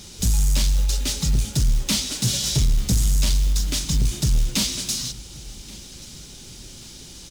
Synths & Amen Break 2 - (90bpm)
Pack: Amen Drum kit by VEXST
Synth Loop 7 - (90bpm)
Synth Loop 6 - (90bpm)